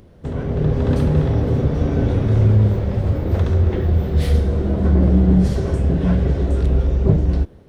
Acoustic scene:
bus